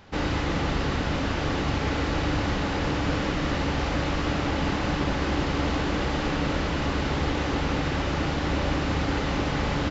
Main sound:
fan